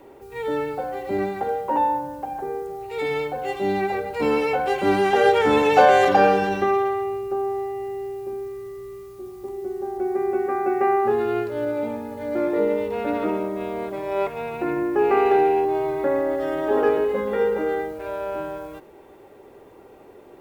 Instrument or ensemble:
accompanied violin